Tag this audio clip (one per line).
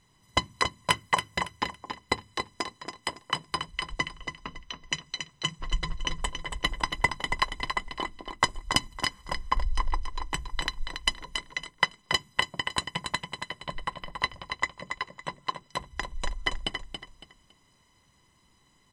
creepy
spooky
strings